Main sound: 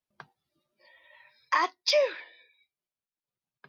sneeze